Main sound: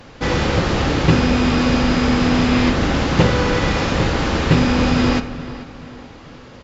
slide rail